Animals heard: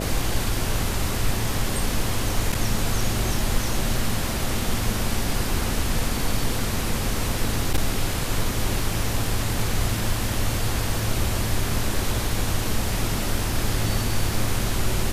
Black-and-white Warbler, Black-throated Green Warbler